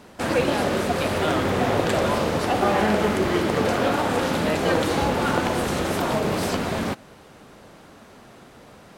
15-1-pedestrian zone
Quiet pedestrian zone. People walking, Prague.
zone, prague, calm, pedestrian